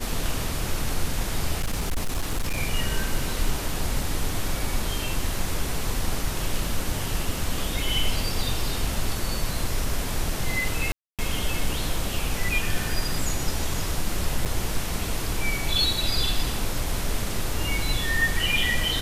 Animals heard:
Black-throated Green Warbler, Hermit Thrush, Scarlet Tanager, Wood Thrush